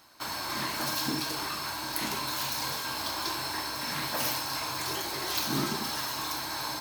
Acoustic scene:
restroom